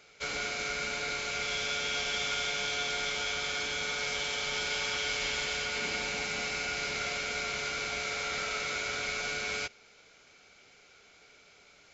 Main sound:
pump